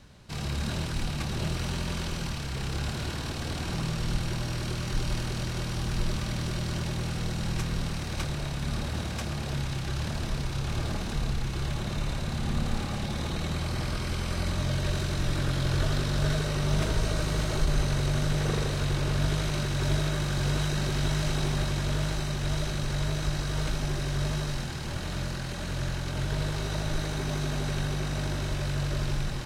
Thailand longboat rattly motor on board drive slowly for a while, then gently rev at the end LEFT SIDE OFFMIC RIGHT SIDE ONMIC
boat, field-recording, longboat, motor, onboard, Thailand